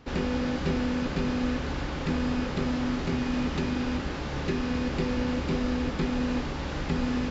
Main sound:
slide rail